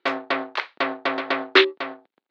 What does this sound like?
Food beats 3
Roland MC-303 drumkit.
old-school, mc303